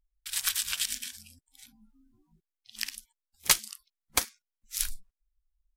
Garlic cloves
Some cloves of garlic being tapped, rubbed together, shaken.
Microphone: Zoom H2
crumple, crunchy, food, garlic, kitchen, tap